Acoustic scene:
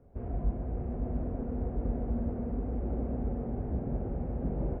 subway